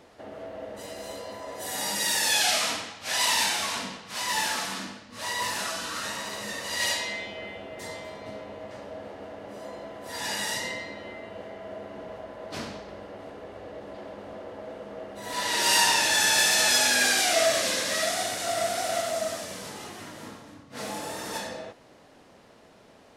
saw the bones
Bones sawned in butcher's. You can hear putting the bone on the saw and the creak sound. Recorded with Zoom H1.
bone, butchers, saw, creak